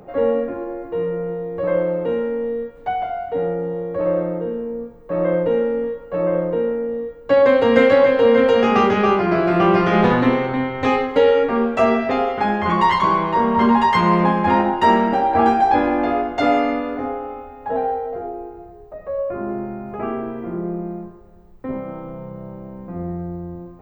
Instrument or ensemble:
solo piano